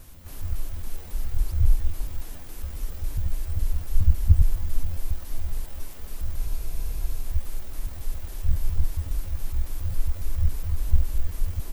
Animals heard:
American Pipit